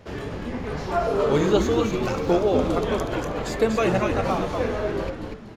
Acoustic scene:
restaurant